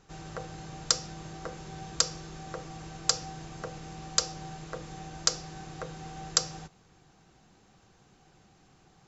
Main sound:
valve